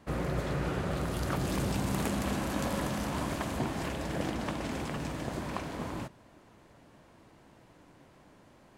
Boat Ramp - Walk to car
Nothing special. This is just the walk as shown by the green path in the comments link (the start-point is at the water, upper left). Listen and you can hear as we pass the building at the second point in the path and then into the car-park where people are loading/unloading dogs, it's a popular place to take the dog for a run. The geotag shows the end-point.
boat, boat-ramp, car, diesel, dog, field, field-recording, foot-steps, recording, sea, stereo, walking, water